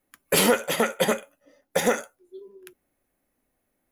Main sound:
cough